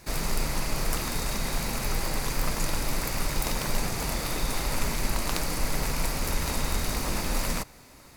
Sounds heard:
rain, water